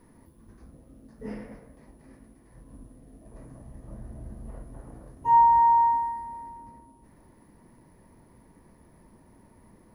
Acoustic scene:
elevator